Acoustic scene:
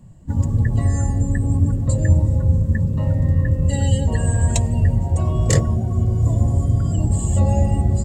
car